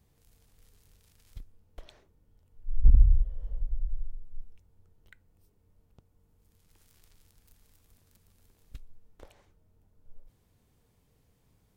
I recorded me smoking in my room (it still smells bad). Very closely mic'ed, got alot of tabacco burning sounds quite cleanly. Recorded with Sennheiser MKH8040 into focusrite saffire pro14. Enjoy!
smoking, burn, cigarette, drag, tabacco